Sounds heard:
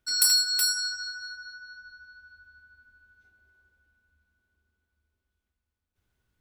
bell, doorbell, door, domestic sounds and home sounds, alarm